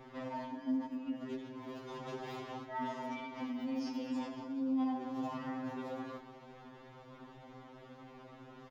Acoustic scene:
crowded indoor